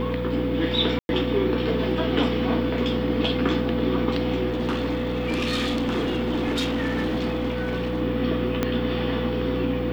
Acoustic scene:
park